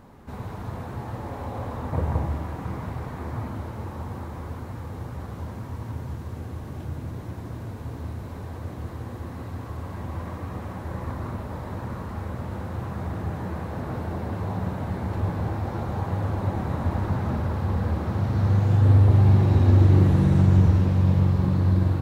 AMB Int RoomTone Traffic 001
This is traffic outside my office on Ventura Boulevard, recorded thru the closed window in my office. The traffic is muted because it's recorded through glass.
Recorded with: Sanken CS-1e, Fostex FR2Le
cars, traffic, window, car-by, tone, room, ambience, city, wash, street